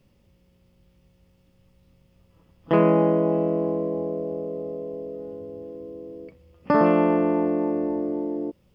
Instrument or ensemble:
electric guitar